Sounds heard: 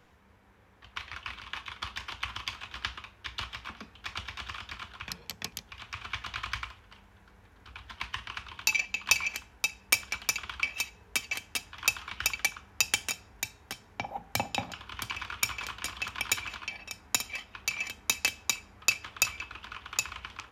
cutlery dishes, keyboard typing